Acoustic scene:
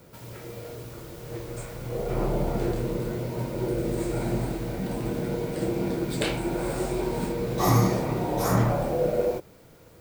elevator